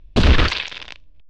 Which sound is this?
GROSS IMPACT
A heavy crushing gore effect, most suited to vehicular assault or if you use the tape effect, it works very well as a bullet impact.
crush, gore, heavy, impact, smack, thud